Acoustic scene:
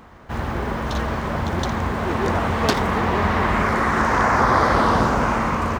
street